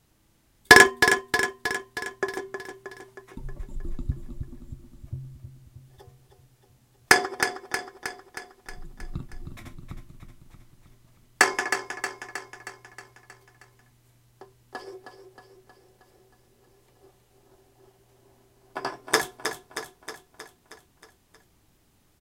I was testing a mic, I did various things like knocking it over and whatnot.